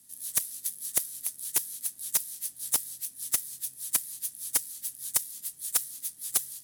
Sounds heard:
rattle (instrument), percussion, musical instrument, music